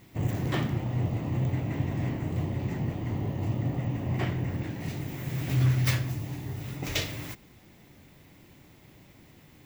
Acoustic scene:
elevator